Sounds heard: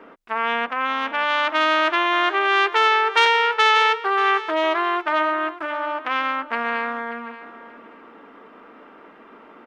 trumpet, brass instrument, musical instrument, music